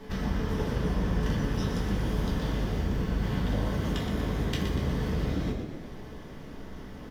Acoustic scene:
residential area